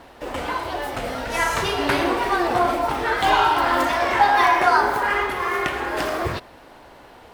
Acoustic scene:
crowded indoor